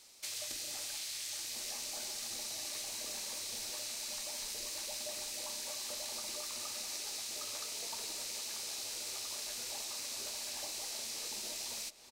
Running water bathroom
Recorded with a crude DIY binaural microphone and a Zoom H-5.
Cut and transcoded with ocenaudio.
bath, bathroom, crude-binaural, drain, drip, home, sink, splash, water